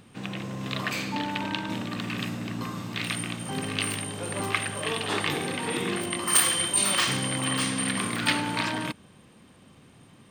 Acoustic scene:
cafe